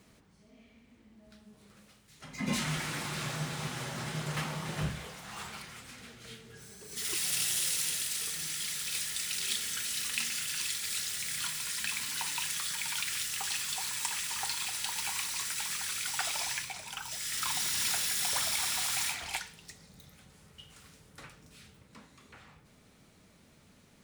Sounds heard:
running water, toilet flushing